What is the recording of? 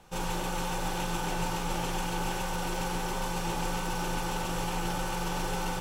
Firstline VCR-601 rewinding a 3 hours tape. Recorded with Audacity using a Samson Meteor mic.
fast-forward, old, rew, rewind, tape, videocassette